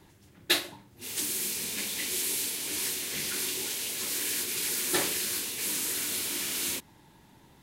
Tooth brush recorded with a ZoomH2N, Paris, May 2018.
live, Tooth, recording, Brush, ZoomH2N, Ambiance